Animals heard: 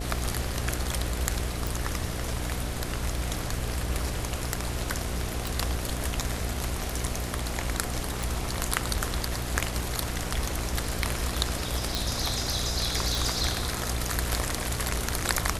Ovenbird